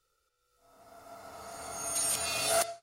Build Short 02
a short build-up to a crash sound
build, grow